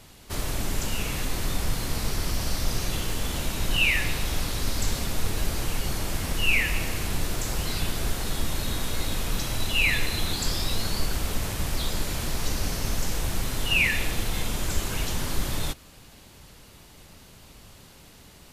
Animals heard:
Black-throated Blue Warbler, Blue-headed Vireo, Eastern Wood pewee, Veery